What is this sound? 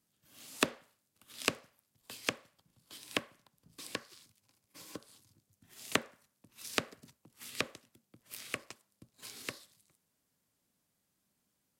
Apple slicing
Slicing an Apple on a cutting Board. Please write in the comments where you used this sound. Thanks!
apples, blade, board, cook, cooking, cut, cutlery, cutting, eat, food, fruit, kitchen, knife, point, salad, slice, slices, slicing, vegetable, vegetables, work